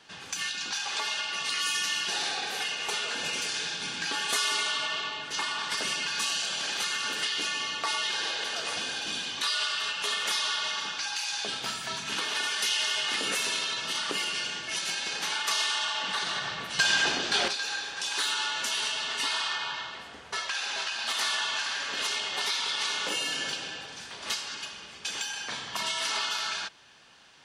Lots of bangs, bongs, clangs and you-name-it-whats. Yesternight our theatrical trouppe had been disassembling the set; main part of it is a huge, multi-ton construction consisting of several dozens (or hundreds?) steel tubes - it looks like erecting scaffolding, but much more steady. Disassembling it is a chore even if you have 25+ people around. I have recorded the later stage: clanging tubes are dragged to the hoister in order to be brought down to the ground level and loaded into a truck. Speech is cut off (hopefully all of it). Have a good use of it.